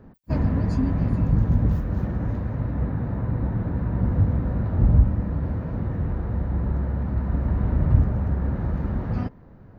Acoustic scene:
car